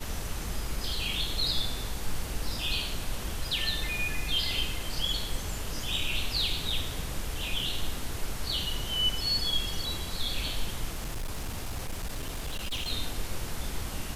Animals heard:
Black-throated Green Warbler, Blackburnian Warbler, Blue-headed Vireo, Hermit Thrush, Red-eyed Vireo